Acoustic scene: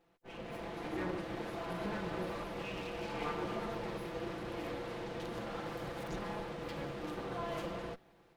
crowded indoor